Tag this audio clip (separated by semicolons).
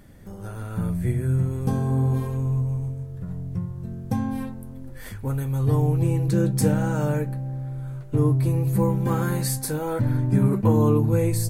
gostj; acoustic; canci; spain; intercultural; filipino-community; own-song; composed; elsodelescultures; punk; casa-asia; english; james; love-song; n; song; barcelona; gates-of-st; classic; key-of-my-heart